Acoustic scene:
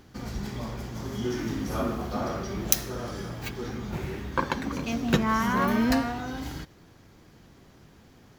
crowded indoor